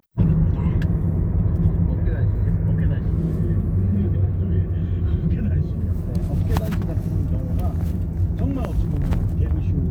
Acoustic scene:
car